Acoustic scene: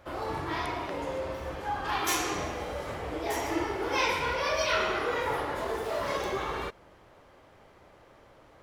crowded indoor